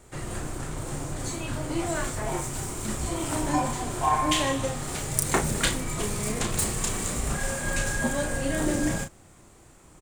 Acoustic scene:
subway